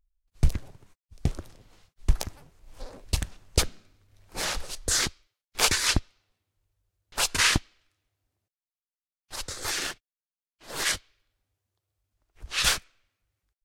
footsteps concrete
Slowly walking on a concrete floor wearing leather shoes.
EM172 (on shoes)-> Battery Box-> PCM M10.
male, slow, Foley, slowly, footsteps, walking, concrete, walk, footstep